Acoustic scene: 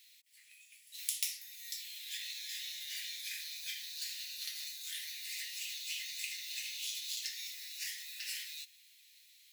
restroom